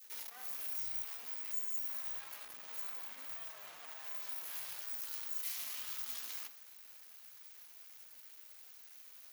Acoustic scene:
cafe